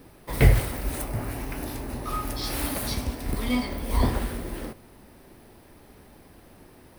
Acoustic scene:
elevator